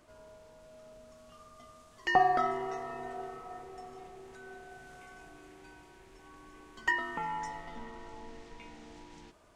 Recorded live to disk utilizing many samples of a glass marimba and metal windchimes, subsequently edited and expanded in BIAS Peak.